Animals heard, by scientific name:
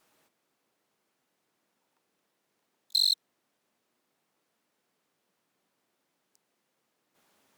Eugryllodes pipiens